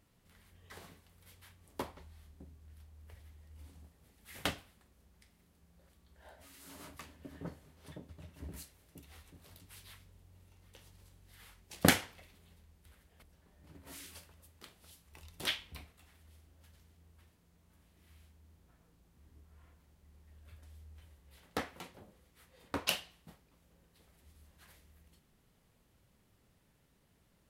Hits on stuffed animals, recorded with a Zoom H2N